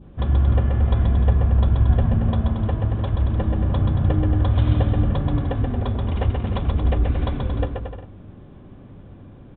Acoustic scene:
bus